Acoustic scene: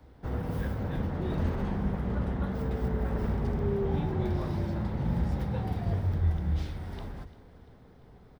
bus